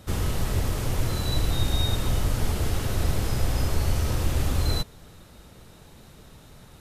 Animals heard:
Black-capped Chickadee, Black-throated Green Warbler